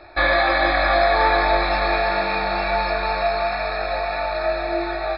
Perhaps useful as a harmonic layer on a bassy pad? Additive synthesis, reverb and unison.